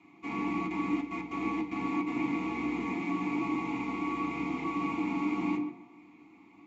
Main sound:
fan